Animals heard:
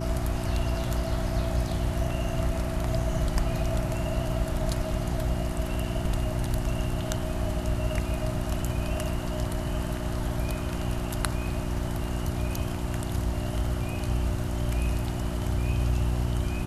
Ovenbird